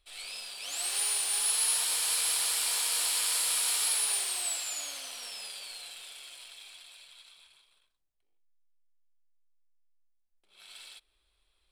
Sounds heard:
drill, power tool, tools